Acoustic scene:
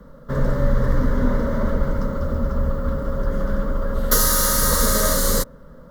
bus